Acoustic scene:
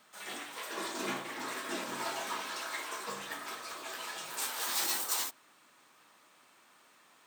restroom